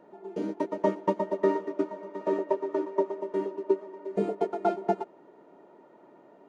126 mellow stutter 2
electronic, music, rhythm, loop, synth